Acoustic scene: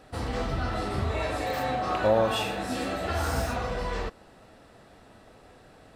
cafe